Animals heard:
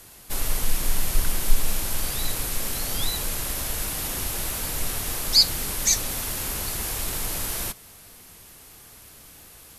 Hawaii Amakihi